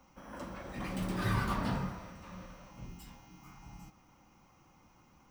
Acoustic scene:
elevator